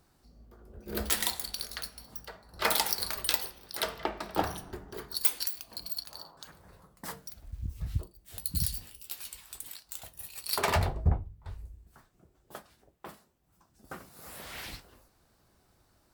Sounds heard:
door open close, footsteps, keychain